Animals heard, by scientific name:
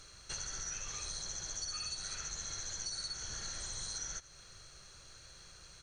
Boana albomarginata